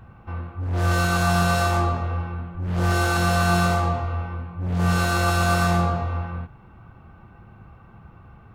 I´ve experimented a lil bit with the new halion 5 (an amazing sampler ;) ). I think this alarm sounds pretty nice. If you wanna use it for your work just notice me in the credits
Dimebag